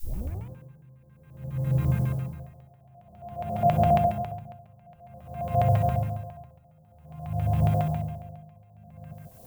Ambient Wave 38
Looping, Ambiance, Drone, commercial, Ambient, Atmosphere, Piano, Cinematic, Sound-Design, Loop, Drums